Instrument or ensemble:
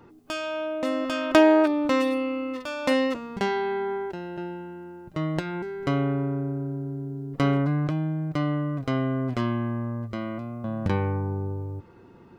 acoustic guitar